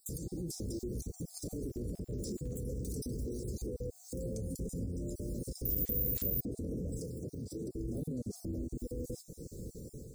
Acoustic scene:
restaurant